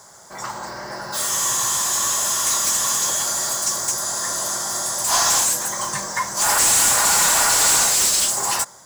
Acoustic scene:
restroom